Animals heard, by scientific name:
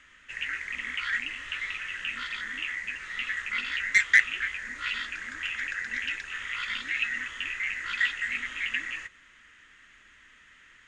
Boana bischoffi, Leptodactylus latrans, Sphaenorhynchus surdus